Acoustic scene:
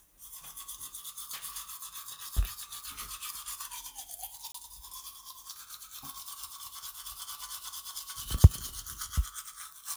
restroom